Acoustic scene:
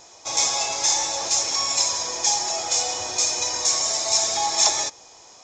car